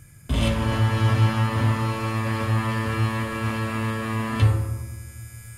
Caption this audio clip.
weak electric - weak electric
Electric shaver, metal bar, bass string and metal tank.
processing, motor, tank, metal, engine, shaver, metallic, electric, Repeating